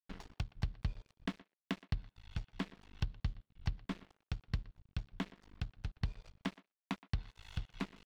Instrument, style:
drum kit, rock